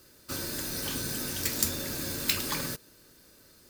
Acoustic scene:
restroom